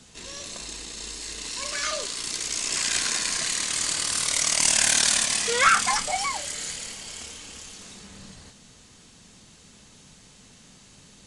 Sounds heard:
bicycle, vehicle